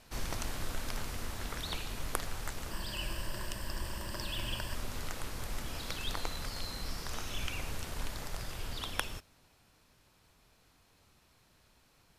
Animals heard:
Black-throated Blue Warbler, Black-throated Green Warbler, Red-eyed Vireo